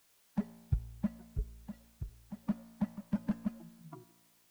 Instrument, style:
drum kit, rock